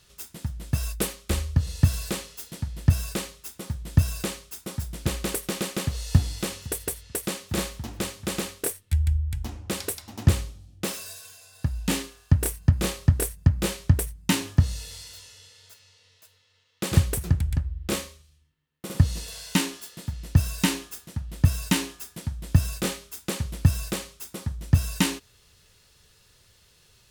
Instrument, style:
drum kit, jazz